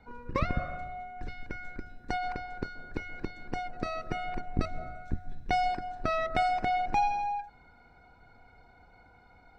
solo loops 1
nice high guitar solo sounds